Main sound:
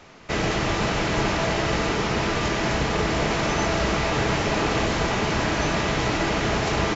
fan